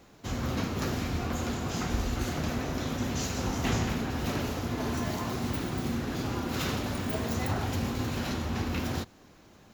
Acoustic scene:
subway station